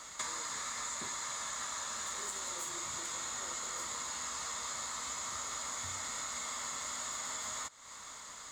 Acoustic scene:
kitchen